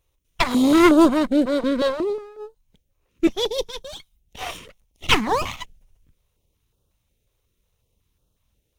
AS069238 awe
voice of user AS069238
amazement, astonishment, awe, voice, woman, wonderment, wordless